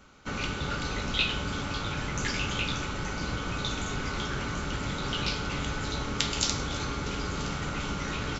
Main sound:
pump